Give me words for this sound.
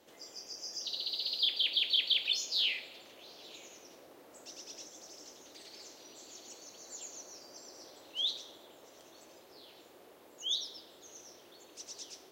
Pine forest ambiance in spring. Birds (mostly Chaffinch, Serin, Blackbird and Warblers), wind on trees and some falling drops. This sample is very dynamic (for a nature recording), as the Chaffinch was a powerful singer and it was quite clos (other birds sound bewildered, actually). A clean, but not exactly relaxing sample.
Sennheiser MKH30+MKH60 into Shure FP24 and Edirol R09 recorder. Done near Hinojos, S Spain, around 10:30AM